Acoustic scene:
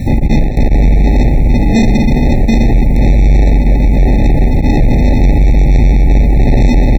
elevator